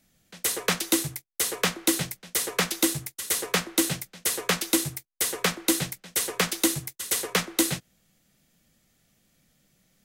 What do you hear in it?
House hihats loop.